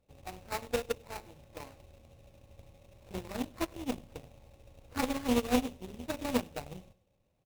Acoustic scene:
bus